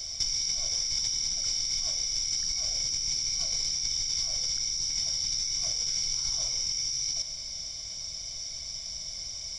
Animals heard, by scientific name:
Boana albopunctata, Physalaemus cuvieri